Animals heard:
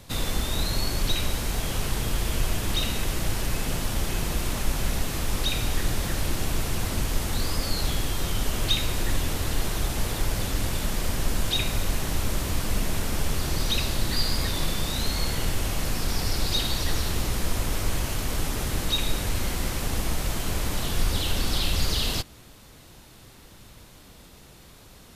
American Robin, Chestnut-sided Warbler, Eastern Wood pewee, Ovenbird